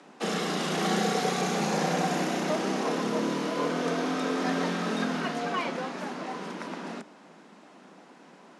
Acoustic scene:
residential area